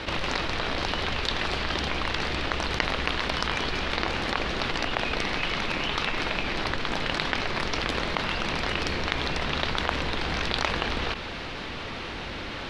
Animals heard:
Red-billed Leiothrix